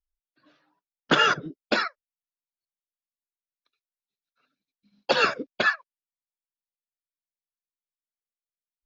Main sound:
cough